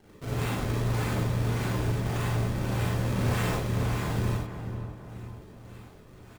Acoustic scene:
subway